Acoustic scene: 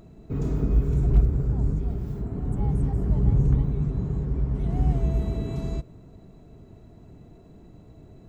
car